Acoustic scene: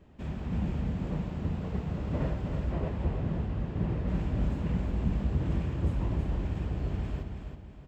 subway